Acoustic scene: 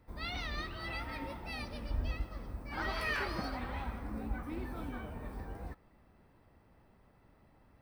park